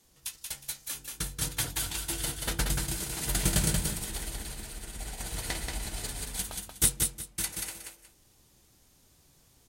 Brush hits on metal object
random, thumps, brush, hits, taps